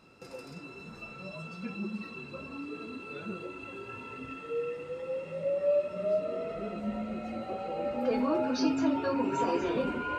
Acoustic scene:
subway